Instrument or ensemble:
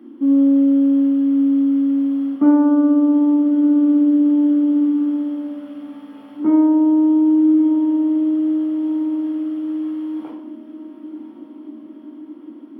electric guitar